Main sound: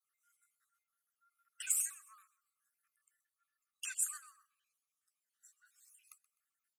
sneeze